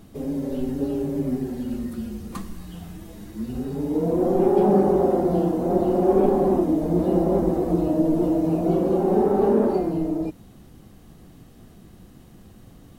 Haunting Arizona Wind 2021
A haunting wind in southern Arizona with windchimes. Recorded at an alpaca farm.
haunting, wind, wind-chimes, field-recording, desert